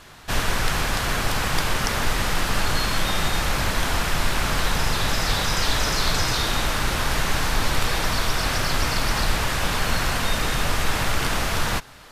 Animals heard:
Black-capped Chickadee, Ovenbird